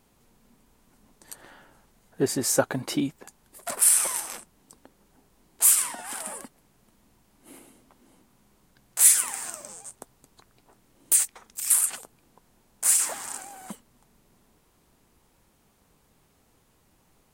sucking teeth
suck, teeth